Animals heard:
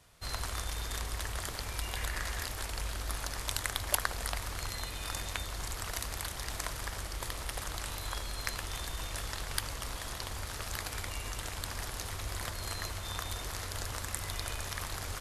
Black-capped Chickadee, Wood Thrush